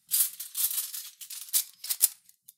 I recorded these metal sounds using a handful of cutlery, jingling it about to get this sound. I was originally planning on using it for foley for a knight in armor, but in the end decided I didn't need these files so thought I'd share them here :)